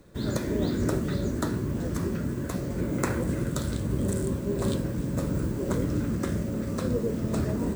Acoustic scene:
park